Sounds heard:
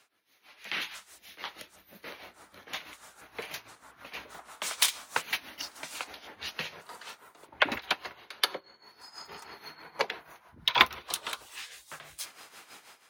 footsteps, window open close